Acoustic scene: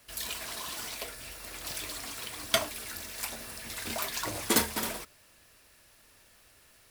kitchen